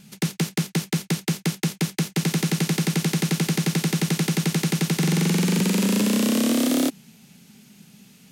Snare Roll Pitch
Drums, Snare, Snare-Roll, Hardstylez, Electric-Dance-Music, Hardcore, Hard-Dance, Dance, EDM